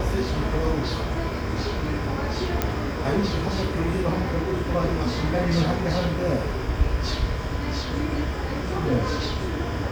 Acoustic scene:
residential area